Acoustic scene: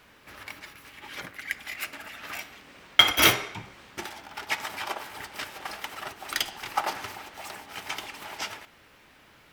kitchen